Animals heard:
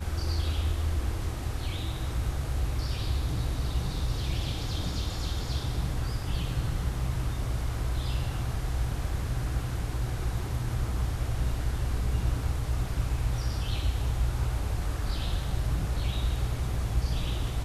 Ovenbird, Red-eyed Vireo